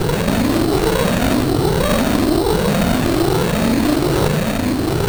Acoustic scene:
subway station